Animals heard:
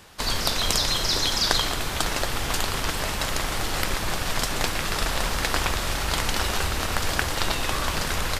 Blue Jay, Common Raven, Ovenbird